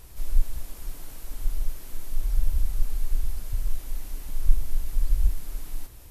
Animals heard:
American Pipit